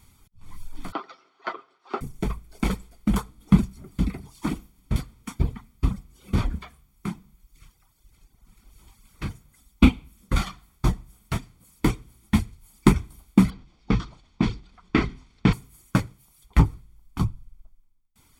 Sound of a person who’s walking down and up wooden stairs. Sound recorded with a ZOOM H4N Pro.
Son d’une personne descendant et montant un escalier en bois. Son enregistré avec un ZOOM H4N Pro.
floor, upstairs